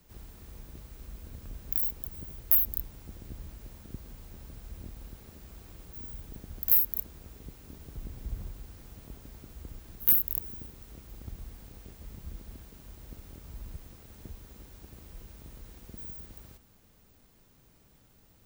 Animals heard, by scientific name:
Isophya tosevski